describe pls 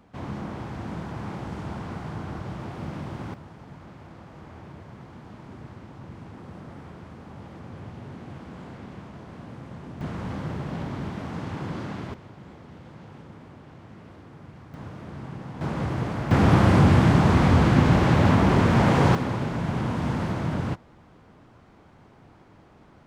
4ch field recording of a small rest area next to a German motorway, the A5 by Darmstadt. It is high summer afternoon, the motorway is fairly but not excessively busy.
The recorder is located on the parking strip, facing the motorway.
Recorded with a Zoom H2 with a Rycote windscreen.
These are the REAR channels, mics set to 120° dispersion.